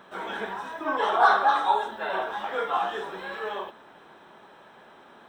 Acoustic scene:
crowded indoor